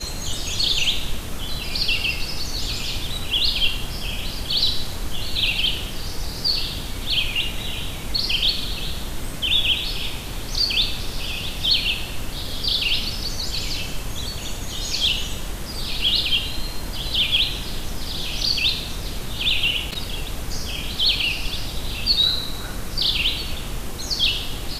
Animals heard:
American Crow, Black-and-white Warbler, Chestnut-sided Warbler, Eastern Wood pewee, Ovenbird, Red-eyed Vireo